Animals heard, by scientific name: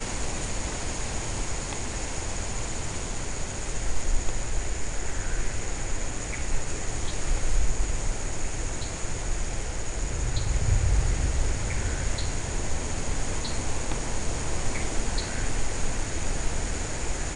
Dendropsophus minutus, Pithecopus azureus